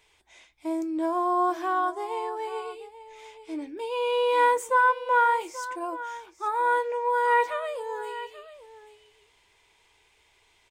Siren Song
I little tune I came up with one day but I don't plan on developing any further.
sing, song, siren, singing